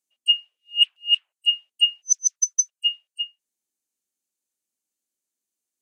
It is a sound of rattling glass, which I repeated twice (effect), the second copy I reversed (effect: reverse direction). Then from what I got, I started to copy-paste. Then I selected a part to which I added an effect (shift), then I selected the whole, and apply the effect (vocodor) by adding a fade out.